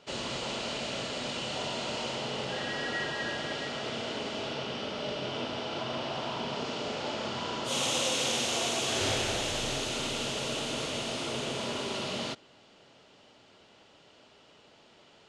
Stream Train Station Noises
I needed a background sound for a play I was involved in to suggest a busy train station in the 1930's. There are various steam sounds, door clucks, whistles and a lot of reverberation sound effect applied.
Steam, Railway, Locomotive, Train, Platform, Ambiance, Station, Whistle